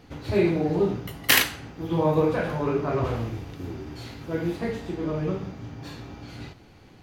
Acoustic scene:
restaurant